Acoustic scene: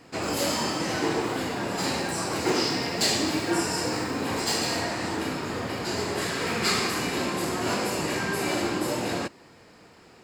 restaurant